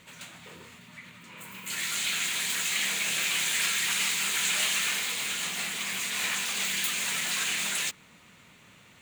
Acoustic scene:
restroom